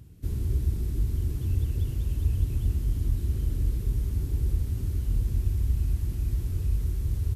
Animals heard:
Rock Wren